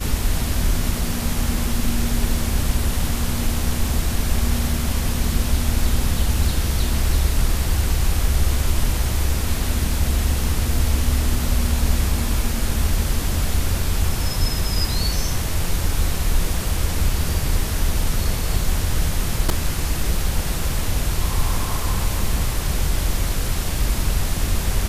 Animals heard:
Black-throated Green Warbler, Hairy Woodpecker, Ovenbird